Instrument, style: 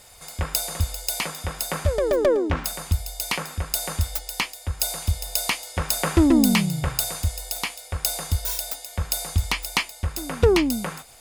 drum kit, latin